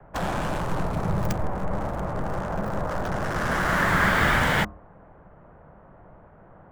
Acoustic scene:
street